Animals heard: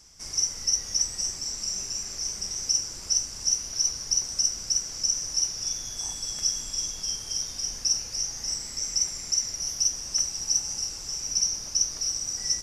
Amazonian Grosbeak, Black-faced Antthrush, Plumbeous Antbird, Ruddy Pigeon, Thrush-like Wren